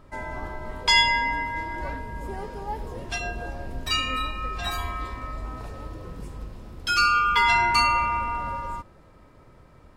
SE ATMO Astronomical Clock Olomuc main square at noon
melodies, clock, astronomical, mechanics